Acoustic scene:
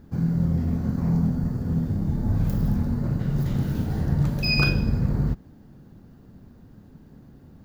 elevator